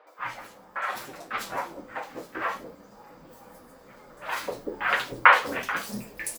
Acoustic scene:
restroom